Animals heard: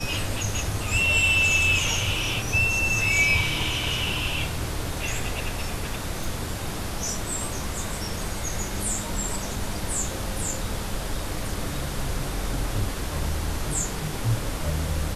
Chestnut-capped Brushfinch, Yellow-headed Caracara